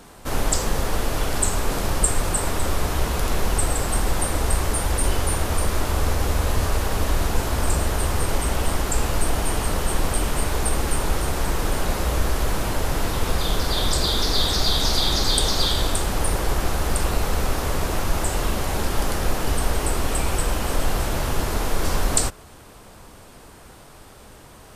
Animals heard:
Eastern Chipmunk, Ovenbird